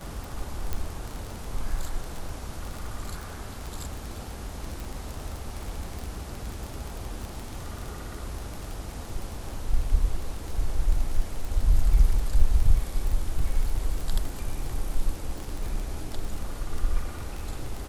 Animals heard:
Red-bellied Woodpecker, unidentified bird